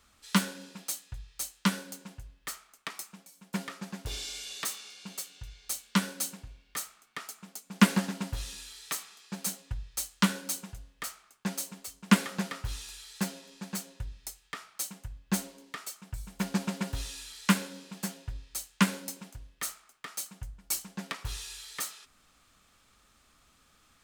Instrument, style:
drum kit, funk